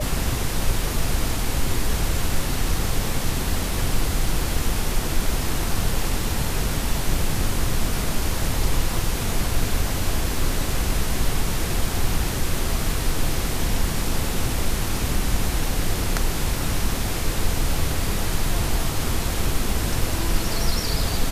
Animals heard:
Yellow-rumped Warbler